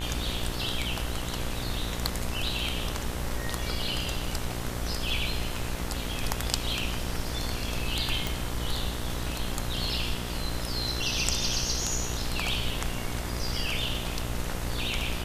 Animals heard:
Black-throated Blue Warbler, Red-eyed Vireo, Wood Thrush